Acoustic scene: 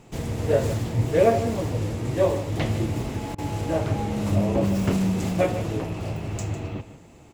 subway station